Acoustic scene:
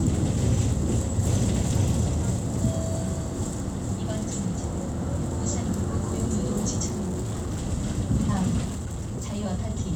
bus